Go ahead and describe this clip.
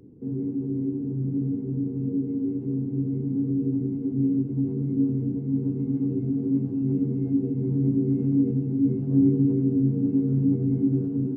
Almost Human Drone Loop
Seamless, ethereal looping drone with a male vocal tone, in the tenor - baritone range.